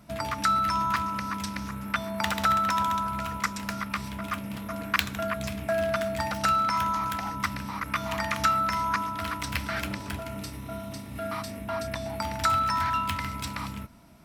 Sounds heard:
coffee machine, keyboard typing, phone ringing